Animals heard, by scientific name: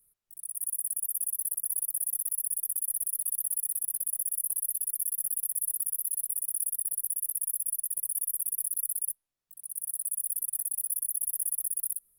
Calliphona koenigi